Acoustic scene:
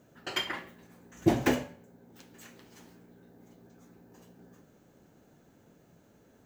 kitchen